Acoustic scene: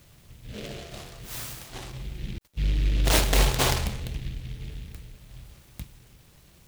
elevator